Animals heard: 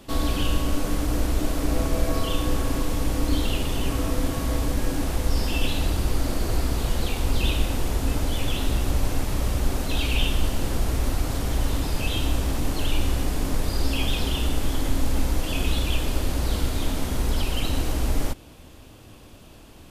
Red-eyed Vireo